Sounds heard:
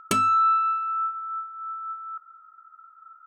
acoustic guitar, guitar, plucked string instrument, musical instrument, music